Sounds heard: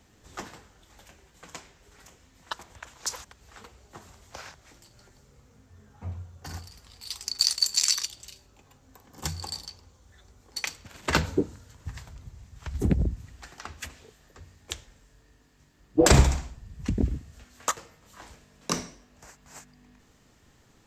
door open close, footsteps, keychain